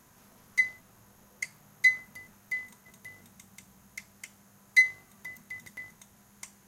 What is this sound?
Bad Fluorescent lamp clicks recorded in my bathroom with iPhone+Tascam iM2 microphone
light, broken, sfx, lamp, bulb, crackle, clicks, electricity